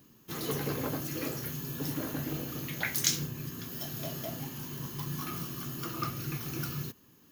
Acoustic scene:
restroom